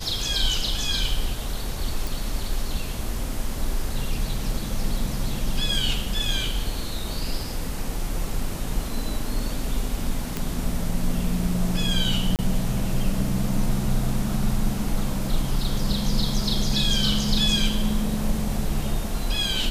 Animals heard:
Black-throated Blue Warbler, Black-throated Green Warbler, Blue Jay, Ovenbird